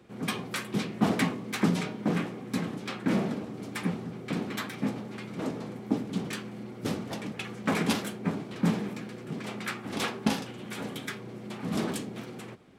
Running shoes tumbling around in a dryer. The shoes thump, the laces click, the dryer hums. One of my favorites. Recorded with Sennheiser MKE 300 directional electret condenser mic on DV camcorder. Minimal processing, normalized to -3.0 dB.
thump, machine, hum, household, click, noise